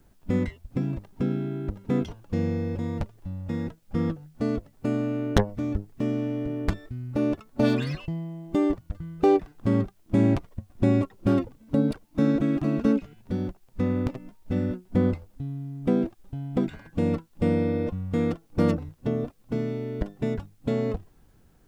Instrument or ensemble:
acoustic guitar